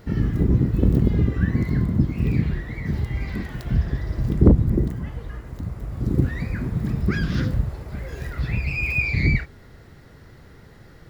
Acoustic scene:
residential area